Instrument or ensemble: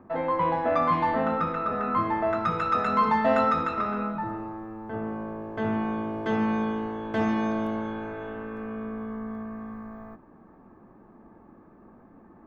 solo piano